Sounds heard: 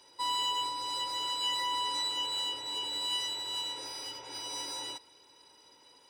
bowed string instrument, musical instrument, music